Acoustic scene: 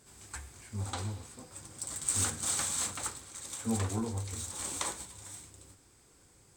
elevator